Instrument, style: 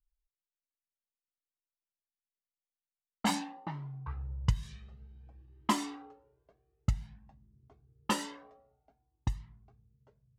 drum kit, rock